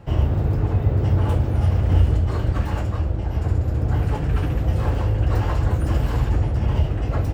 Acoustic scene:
bus